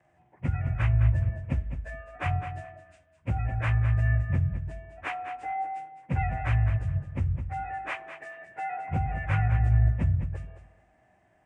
A blingy hip hop beat with drums, base and guitar.